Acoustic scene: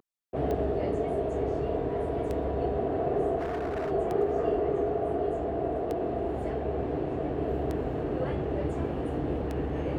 subway